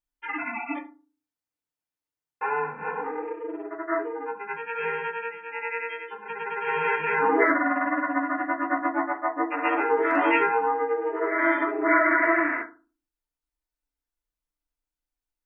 granular synthesizer feuertropfen
This is a processed waveform of a soundeffect. I made it with fruity loops granulizer. Enjoy :)